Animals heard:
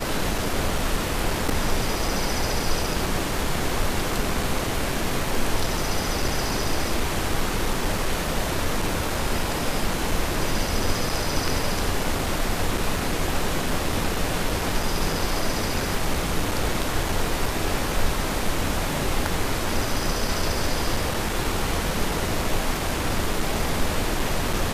Black-throated Green Warbler, Dark-eyed Junco